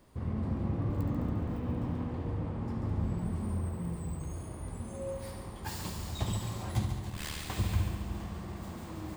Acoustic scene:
bus